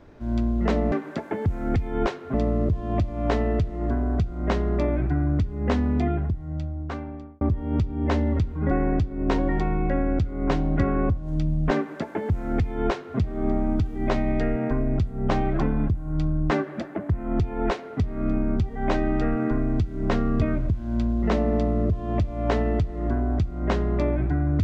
Lo-fi Music Guitar (Short version)
Track: 57/100
Genre: Lo-Fi
Been busy for a while because of my exams, now I'm back on track.
short, background, beat, synth, rhodes, guitar